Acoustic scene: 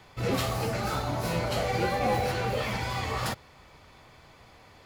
crowded indoor